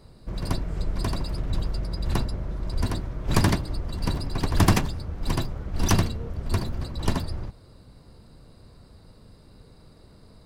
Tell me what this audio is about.
bus rattly TV frame metal plastic squeak
bus, frame, metal, plastic, rattly, squeak